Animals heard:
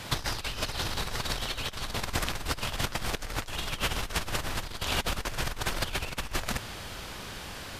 Blackburnian Warbler, Ovenbird, Red-eyed Vireo